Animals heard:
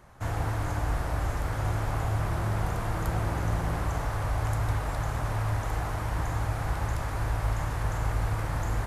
Northern Cardinal